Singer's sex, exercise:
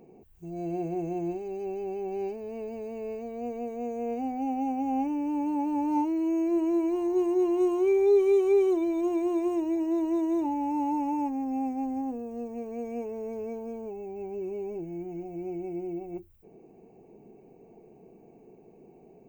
male, scales